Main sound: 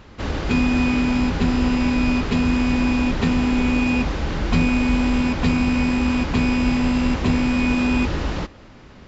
slide rail